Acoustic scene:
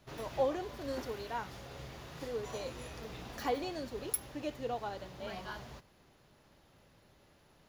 restaurant